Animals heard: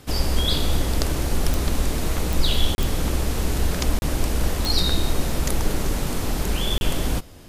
Blue-headed Vireo